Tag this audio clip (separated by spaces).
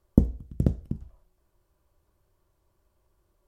0 boxes egoless natural sounds stomping vol